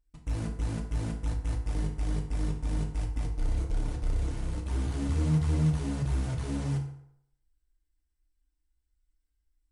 Short decay and release dark hoover.
hoover, hard, dark